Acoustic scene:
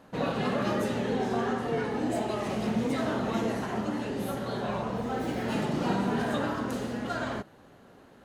crowded indoor